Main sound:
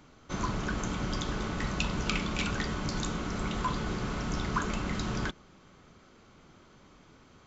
pump